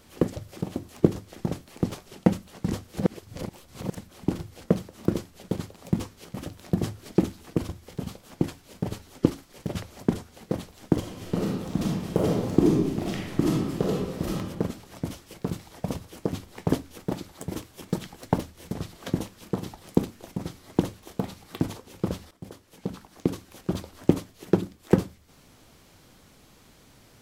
concrete 15c darkshoes run
Running on concrete: dark shoes. Recorded with a ZOOM H2 in a basement of a house, normalized with Audacity.
footsteps, step, footstep, steps